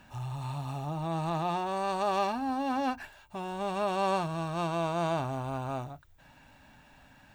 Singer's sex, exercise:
male, arpeggios